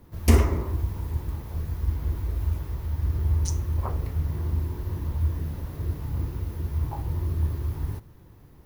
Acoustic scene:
elevator